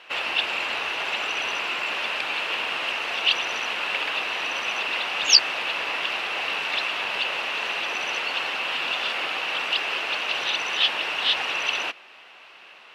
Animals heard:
Western Yellow Wagtail